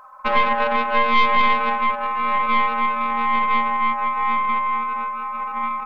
a foggy kind of horn, created with TAL-U-No-62 (Juno 60 sound for free!)
and various effects...uploaded for Michael (TheBadger)
cheers
J